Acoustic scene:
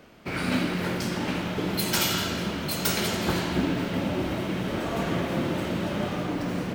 subway station